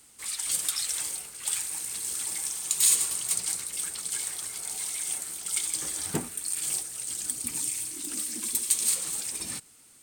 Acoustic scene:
kitchen